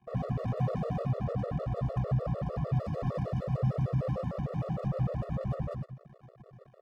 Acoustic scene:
bus